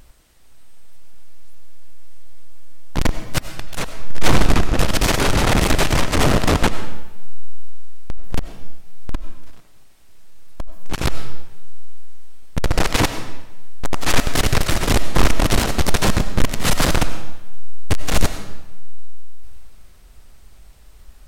mic distortion
a broken microphone being moved around to make glitch distortion sounds. warning: loud